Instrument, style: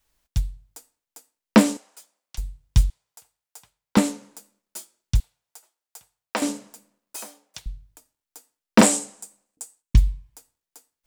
drum kit, rock